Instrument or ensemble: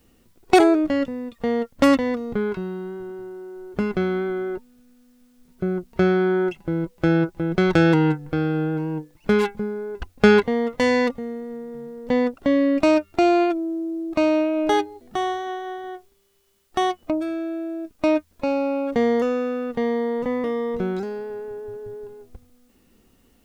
acoustic guitar